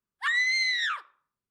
girl scream
Got this great scream sound while trying to figure out how to create dragon sounds